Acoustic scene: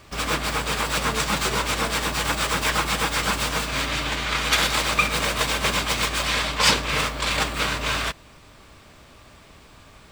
kitchen